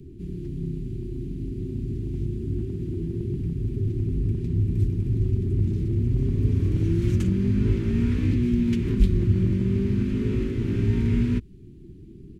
CivicSI.Accelerating.1.B
A casual take (with Camcorder JVC-520)…Trying to get out of traffic...but 44.1hs